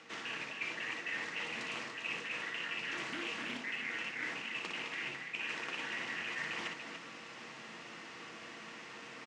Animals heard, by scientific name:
Boana bischoffi, Leptodactylus latrans, Sphaenorhynchus surdus